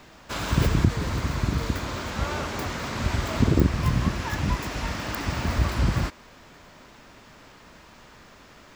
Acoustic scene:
street